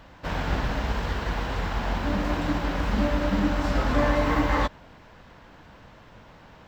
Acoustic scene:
cafe